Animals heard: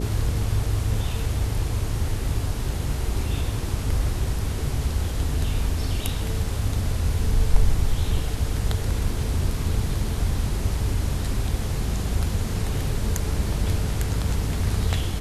unidentified bird